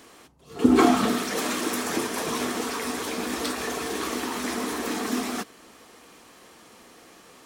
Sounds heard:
toilet flushing